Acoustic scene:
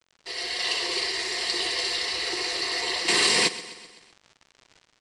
restroom